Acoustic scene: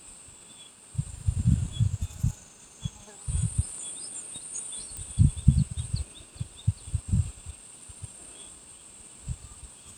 park